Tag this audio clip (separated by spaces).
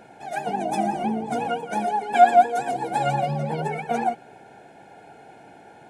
field-recording funk-guitar-jam sound-design